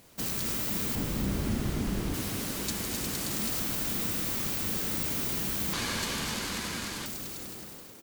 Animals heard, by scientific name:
Chorthippus albomarginatus